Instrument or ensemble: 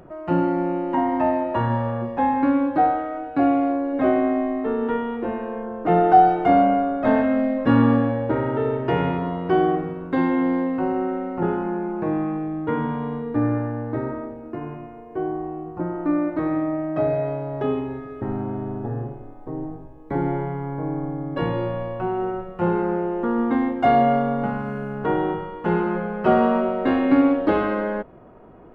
solo piano